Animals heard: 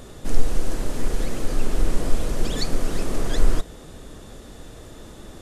Hawaii Amakihi